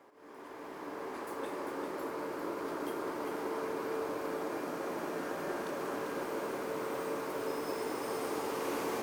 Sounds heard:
train, rail transport, vehicle